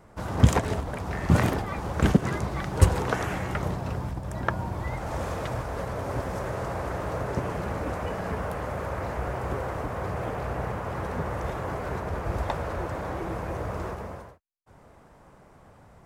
Footsteps Walking Boot Pontoon to Standstill Faint Aircraft
A selection of short walking boot sounds. Recorded with a Sennheiser MKH416 Shotgun microphone.
water, sfx, boots, pontoon, outdoors, walking, footsteps, foley, walkingboots, atmos, walk